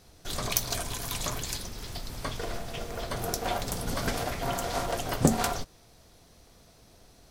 Cutting onion and garlic for spaghetti.
dinner, cutting-garlic, cutting-onion